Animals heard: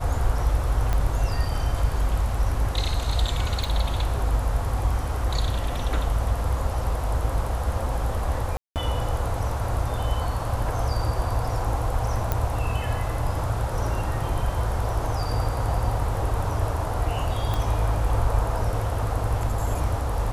Belted Kingfisher, Eastern Kingbird, Red-winged Blackbird, Wood Thrush